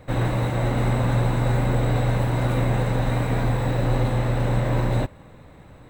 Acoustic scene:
elevator